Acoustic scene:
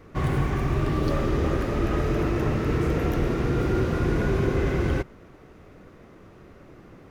subway